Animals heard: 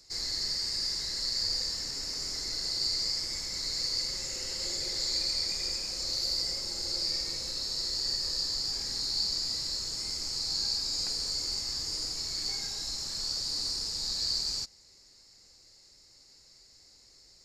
Black-faced Antthrush, Cinnamon-throated Woodcreeper, Spot-winged Antshrike, unidentified bird